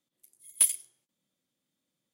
Keys Grab Hard 2
Clean recording of grabbing a set of metal keys